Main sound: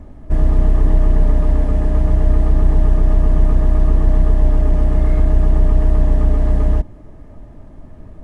car